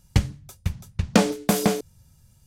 I made these loops about 1yr ago for a project I was working on. I know how difficult it is to find free drum loops in odd time signatures, so I thought I'd share them